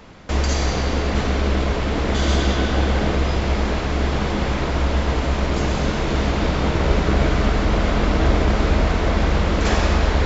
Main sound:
fan